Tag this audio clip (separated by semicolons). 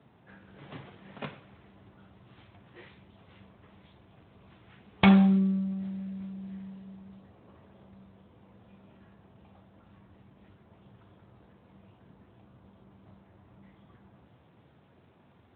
plucked; pizzicato; bloopers; noise; violin; background